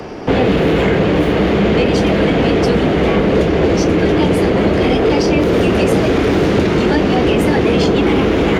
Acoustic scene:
subway